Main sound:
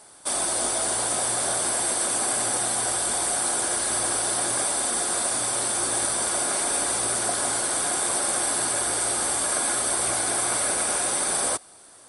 fire